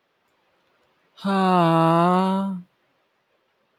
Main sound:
sigh